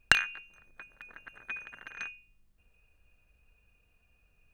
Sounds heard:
dishes and pots and pans, domestic sounds and home sounds